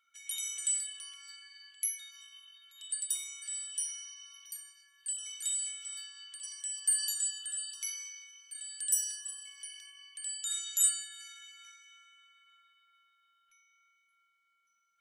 Small windchimes
recorded using Zoom H4n
magical, windchimes, bells, chimes